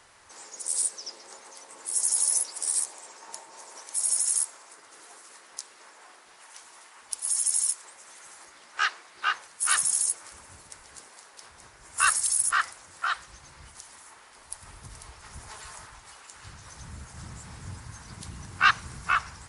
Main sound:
lawn mower